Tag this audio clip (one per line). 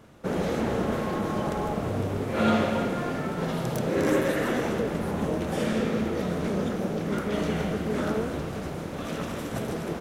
concert
music
stalls
performance
murmur
theater
ambiance
orchestra
field-recording